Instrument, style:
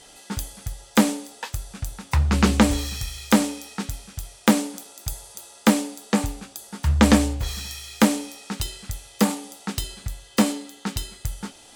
drum kit, neworleans